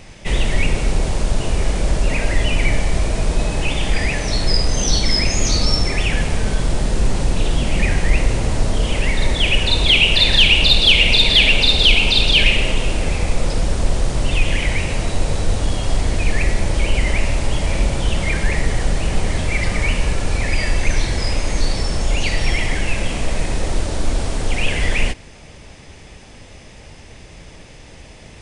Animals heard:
Black-throated Green Warbler, Blackburnian Warbler, Ovenbird, Red-eyed Vireo, Wood Thrush